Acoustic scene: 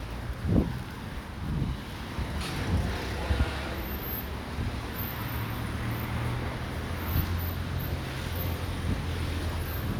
residential area